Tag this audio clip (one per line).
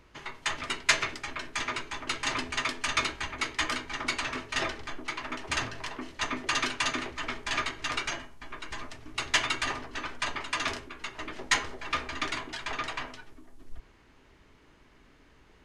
pipe
rustle
squeek